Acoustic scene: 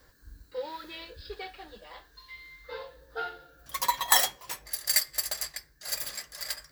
kitchen